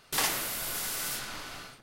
Designa Factory Sounds0023
field-recording factory machines
factory, machines, field-recording